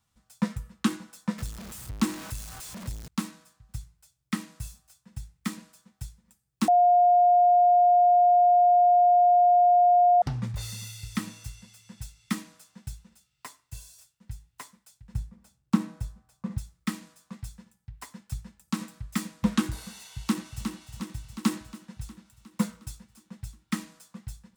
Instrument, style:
drum kit, rock